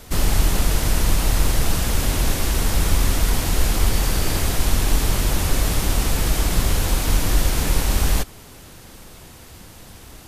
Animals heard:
Black-throated Green Warbler